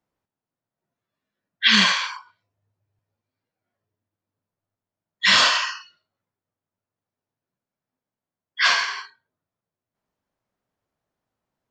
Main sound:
sigh